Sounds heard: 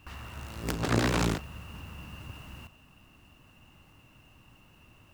insect, wild animals, animal